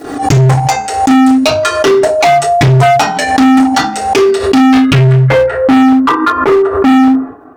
20140525 attackloop 78BPM 4 4 Analog 2 Kit mixdown6
This is a loop created with the Waldorf Attack VST Drum Synth. The kit used was Analog 2 Kit and the loop was created using Cubase 7.5. Each loop is in this Mixdown series is a part of a mixdown proposal for the elements which are also included in the same sample pack (20140525_attackloop_78BPM_4/4_Analog_2_Kit_ConstructionKit). Mastering was dons using iZotome Ozone 5. Everything is at 78 bpm and measure 4/4. Enjoy!
electronic, electro, dance, rhythmic, 78BPM, minimal, loop